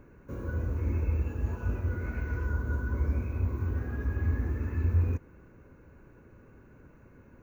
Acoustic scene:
park